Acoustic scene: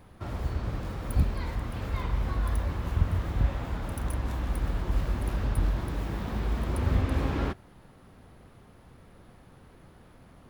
residential area